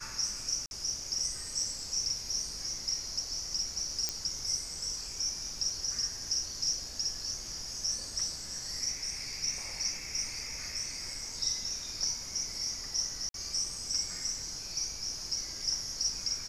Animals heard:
Hauxwell's Thrush, Long-billed Woodcreeper, Plumbeous Antbird, Thrush-like Wren